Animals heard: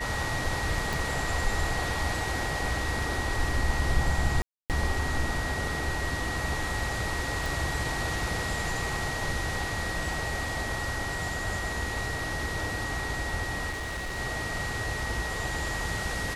Black-capped Chickadee